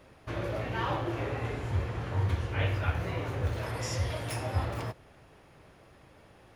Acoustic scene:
cafe